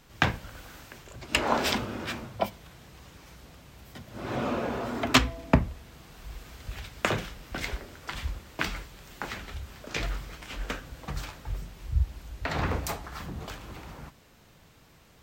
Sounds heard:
footsteps, wardrobe drawer open close, window open close